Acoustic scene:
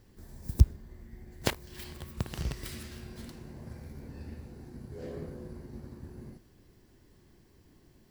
elevator